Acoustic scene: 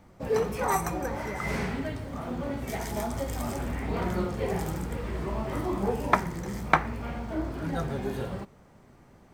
restaurant